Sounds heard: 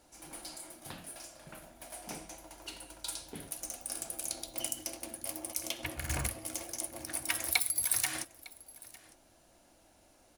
door open close, footsteps, keychain, running water